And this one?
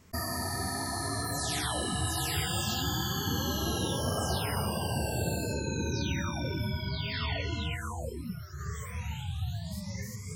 futuristic laser shutdown
A futuristic sound I made by taking a picture of my dog Cody’s cage and turning it into a spectrogram.
laser, futuristic, shutdown, spectrogram, future, spaceship, sci-fi